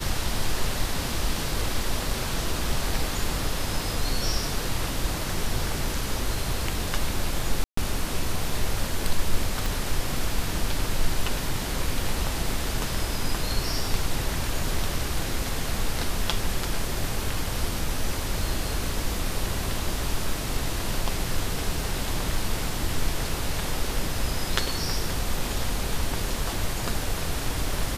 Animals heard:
Black-throated Green Warbler